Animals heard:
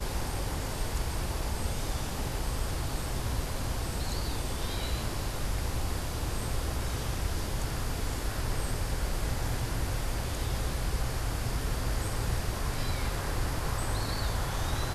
Eastern Wood-Pewee